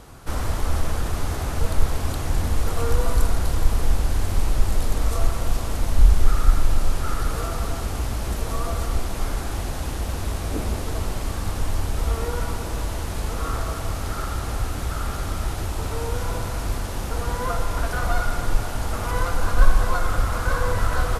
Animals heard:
American Crow, Canada Goose